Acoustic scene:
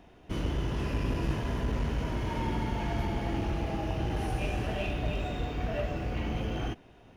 subway station